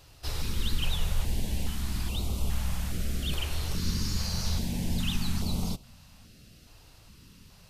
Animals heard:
Indigo Bunting, Red-eyed Vireo, Unknown